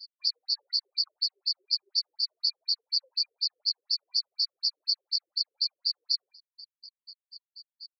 Recorded in the month of November in East India Village